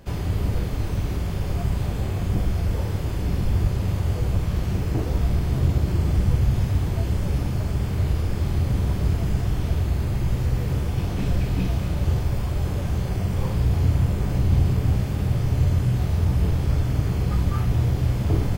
Night sounds recorded in the countryside near Moscow. Dog barking, human voices, a bit of drunk laugh and scream. a car passes nearby and train at the background. complete with the sounds of a plane flying in the sky and the night activity of insects. 18th august 2013, 23:00 pm
recorded with Tascam dr-40 (built-in mics).